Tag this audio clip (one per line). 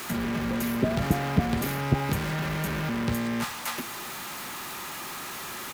Hip
Lofi
Casio
Hop